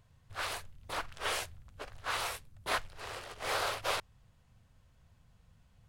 Torka skor på matta
The sound of me wiping my shoes on a rug.
rug, shoes, wipe